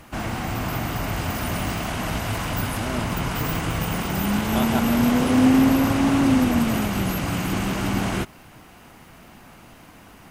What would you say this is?
Recorded with a Tascam DR-05: Very slow moving traffic on the 405 South Freeway.